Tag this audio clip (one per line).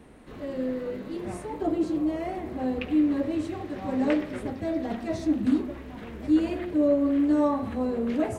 ambience
atmosphere
boules
field-recording
france
speech